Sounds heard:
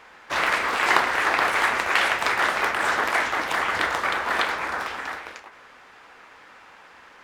applause, human group actions